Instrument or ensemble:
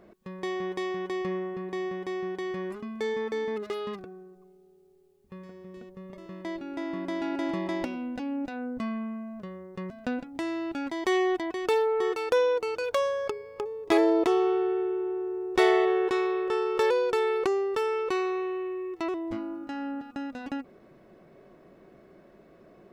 acoustic guitar